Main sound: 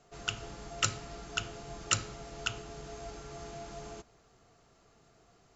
valve